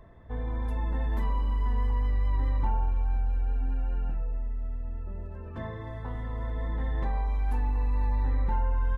Loopy Sad 6
Needed a good sad track for my videos. I find sad a lot harder to compose than happy. Hopefully it fits, but if it doesn't work for me, maybe it will work for you!